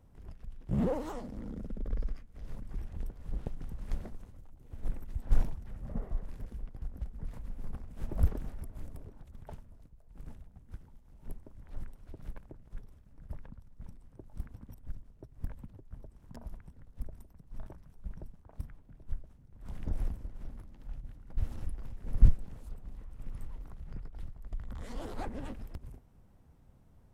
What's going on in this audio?
I just get a strange and stupid idea. I put a Zoom H1 into a bag and walk around. Not sure if this is useful but here it is.